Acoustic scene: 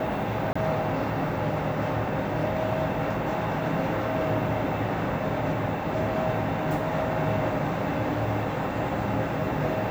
elevator